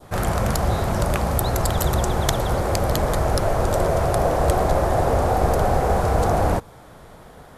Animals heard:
Song Sparrow